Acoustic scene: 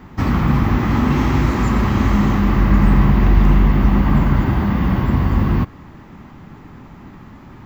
street